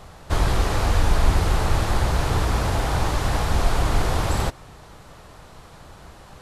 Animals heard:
Black-capped Chickadee